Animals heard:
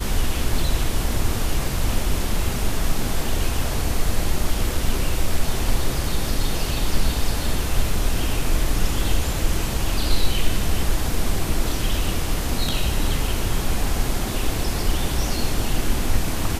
Blue-headed Vireo, Ovenbird, Red-eyed Vireo